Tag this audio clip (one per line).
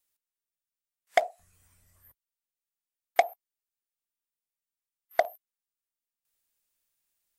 coconut-pop
coconut-shell
hit-on-head
knock
pop